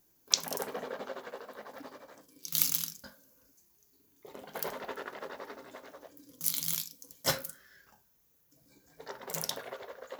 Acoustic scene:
restroom